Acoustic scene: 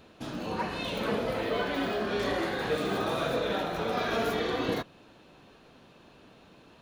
crowded indoor